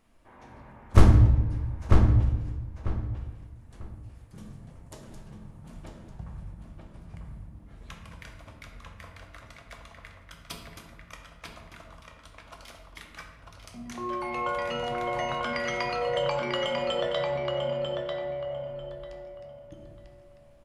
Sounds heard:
footsteps, keyboard typing, phone ringing, window open close